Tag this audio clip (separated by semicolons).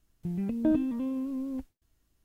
collab-2; el; guitar; Jordan-Mills; lo-fi; lofi; mojomills; tape; vintage